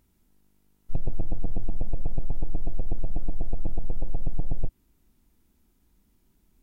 spaceship 2 sharp
This sound is generated by an 80's synthesizer ensoniq sq1 plus which memory banks have gone bad. I recorded the sound because I thought that it would be excellent as a creepy sci-fi spaceship sound
artificial, creepy, drone, engine, horror, scary, sci-fi, scifi, space, spaceship, submarine